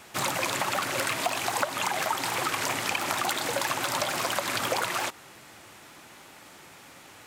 Recorded using Zoom MS configured microphone, tracks have been panned accordingly before uploading on to the web.
It was crowded that afternoon and the weather wasn't that great. Had a bit of thunderstorm and rain after the field recording session.
This sound of streaming water is not artificial, it was taken by the river where water streams down and hits the rock.